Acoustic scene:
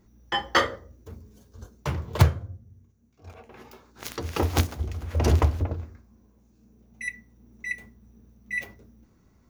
kitchen